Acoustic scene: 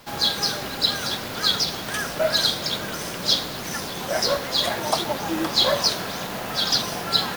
park